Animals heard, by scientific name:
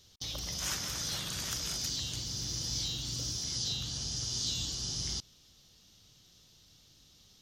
Neotibicen winnemanna